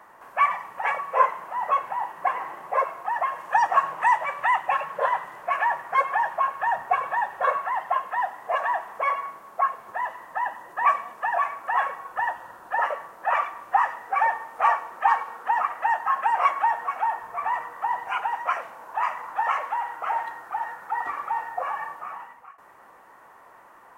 distant-dogs-barking-sound-effect
asdadads, asdads